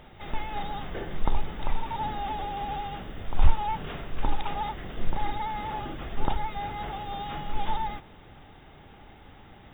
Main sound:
mosquito